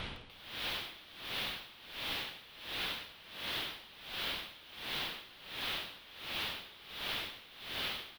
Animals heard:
Black-headed Grosbeak